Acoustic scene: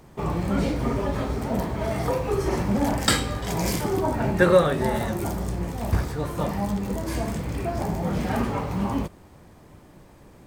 restaurant